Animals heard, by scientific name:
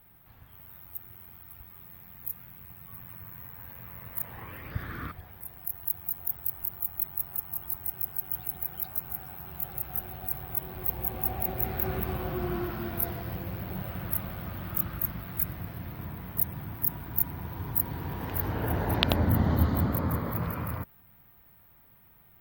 Pholidoptera griseoaptera